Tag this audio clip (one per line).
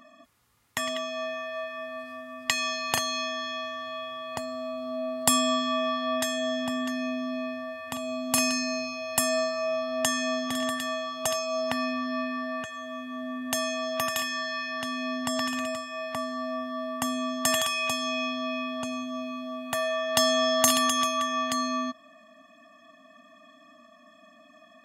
bowl
buddhist
hum
mongolian
monk
overtone
religious
resonance
resonate
sing
singing
tantra
tibetan
tone
undertone
yoga